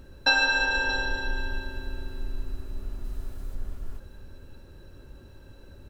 Toy records#01-C3-03
Complete Toy Piano samples. File name gives info: Toy records#02(<-number for filing)-C3(<-place on notes)-01(<-velocity 1-3...sometimes 4).
instrument, instruments, sample, studio, toy, toypiano, toys